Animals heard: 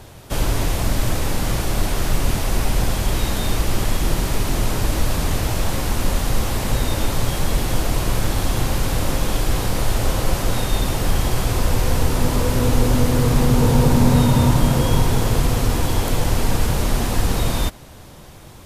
Black-capped Chickadee